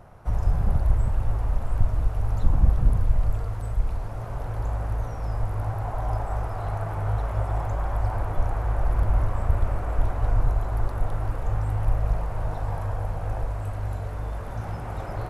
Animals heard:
Red-winged Blackbird, Song Sparrow